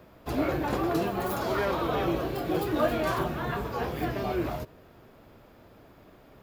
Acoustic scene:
restaurant